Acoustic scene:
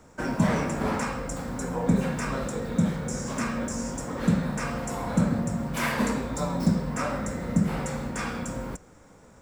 restaurant